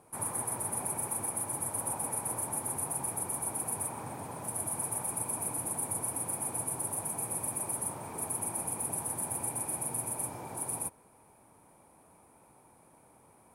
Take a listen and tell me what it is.
Cricket in tree, train
Recording of the Prague ambiance in the evening.
Recorded at night in august, on the Prague periphery. Crickets, cars, trams in distance, sirens, some hits, 2 trains in distance passing by.
Recroded with Sony stereo mic on HI-MD
amb, city, cricket, evening, night, prague, praha